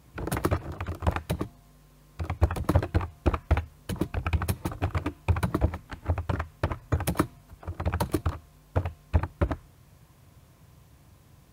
KeyBoard Typing
KeyBoard, computer, typing